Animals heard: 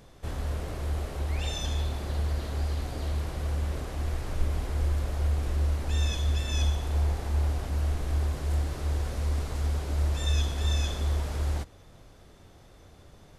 Blue Jay, Great Crested Flycatcher, Ovenbird